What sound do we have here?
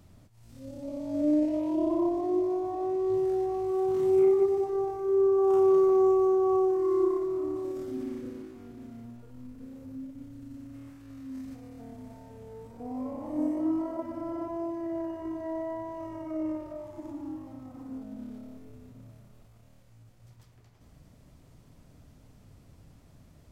Boris Extended Moan
Our Alaskan Malamute puppy, Boris, recorded inside with a Zoom H2. He is apt to moan in the morning when my wife leaves.